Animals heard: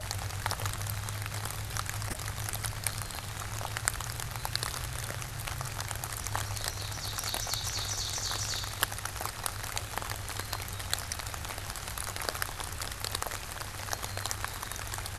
Black-capped Chickadee, Ovenbird